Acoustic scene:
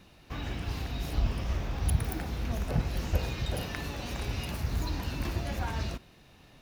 park